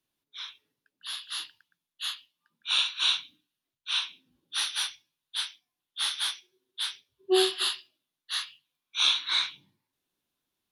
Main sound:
sniff